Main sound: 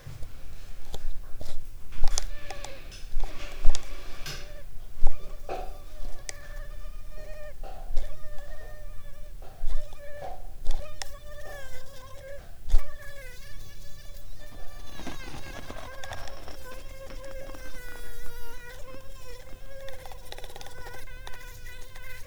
mosquito